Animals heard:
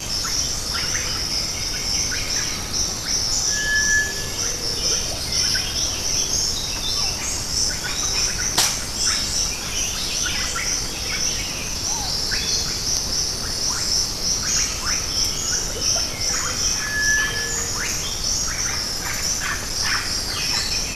Black-billed Thrush, Bluish-fronted Jacamar, Buff-throated Saltator, Piratic Flycatcher, Russet-backed Oropendola, Undulated Tinamou, White-winged Becard, unidentified bird